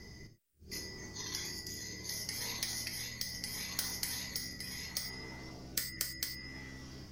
Este sonido lo grabé para colocarlo en un video que hice como introducción a un podcast que estoy haciendo... Después de grabarlo lo ecualicé en Audacity
"I recorded this sound to put it in a video that I made as an introduction to a podcast that I'm doing ... After recording it, I equalized it in Audacity"